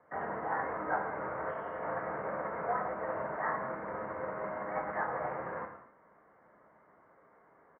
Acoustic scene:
subway